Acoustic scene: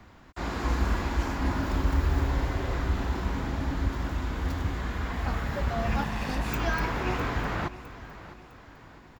street